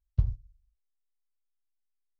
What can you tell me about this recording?
Dirty Tony's Kick Drum Mx 040
This is the Dirty Tony's Kick Drum. He recorded it at Johnny's studio, the only studio with a hole in the wall!
It has been recorded with four mics, and this is the mix of all!
tony, pack, kit, dirty, raw, drum, tonys, realistic, punk, kick